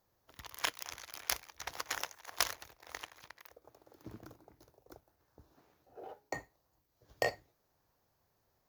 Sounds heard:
cutlery dishes, keyboard typing